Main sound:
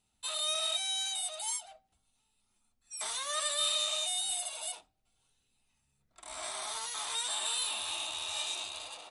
trumpet